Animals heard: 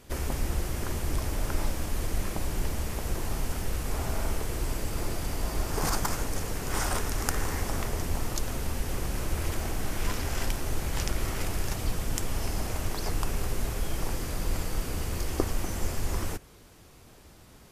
Blackburnian Warbler, Dark-eyed Junco